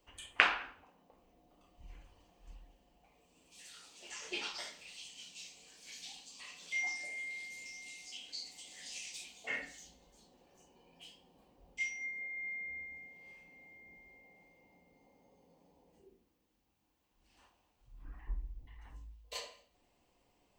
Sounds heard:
light switch, phone ringing, running water, toilet flushing, window open close